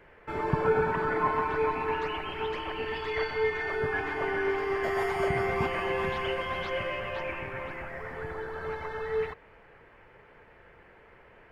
Ambient Sound and Noise Scape recorded with a SONY minidisk , created with a sampler ROLAND S10 , MICROMOOG and some other noises ( mini studio )
ambient, scape, sound, noise